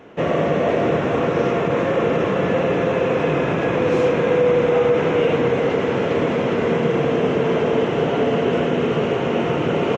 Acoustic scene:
subway